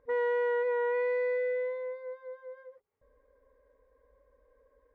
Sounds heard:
wind instrument and woodwind instrument, musical instrument, music